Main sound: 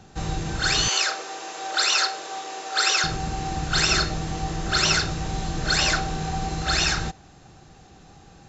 slide rail